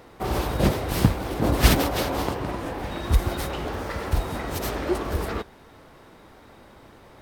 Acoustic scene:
subway station